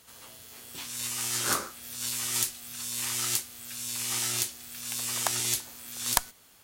Short recording of a Jacob's Ladder constructed by a friend of mine.
This was taken from the audio track of a video shoot. Recorded with the internal microphone of a Sony DCR-TRV8 Handycam.
Still frame from the video: